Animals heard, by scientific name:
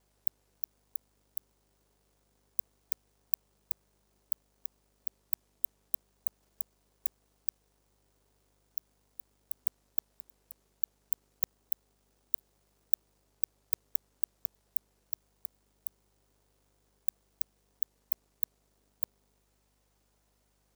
Cyrtaspis scutata